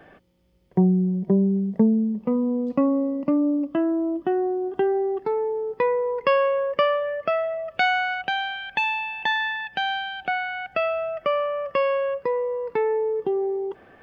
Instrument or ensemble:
electric guitar